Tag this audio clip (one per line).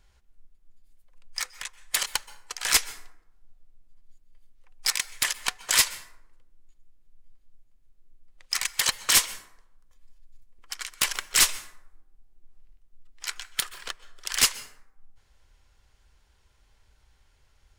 AK47
gun
reload